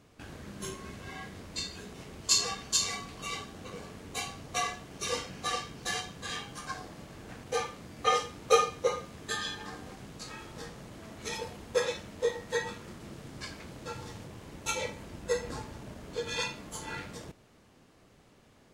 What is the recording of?
pot scrape
accidental recording of hand cleaning of stainless steel saucepan when camcorder left on. Audio shortened by reducing some lengthy gaps between scrapes and applying one "loudness" level for clarity (mic was approx 6 m away) using Adobe Soundbooth CS3.
metal, kitchen, clean